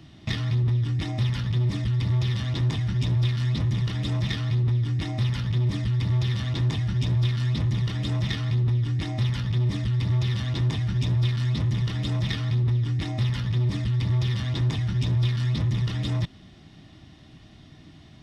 congo5guitar
acoustic, Drum, drums, guitar, improvised, loop, percussion